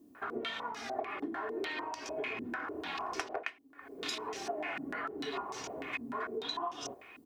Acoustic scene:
crowded indoor